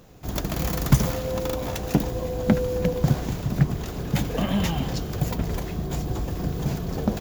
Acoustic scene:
bus